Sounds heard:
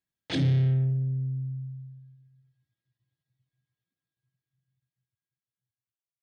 guitar, plucked string instrument, musical instrument, music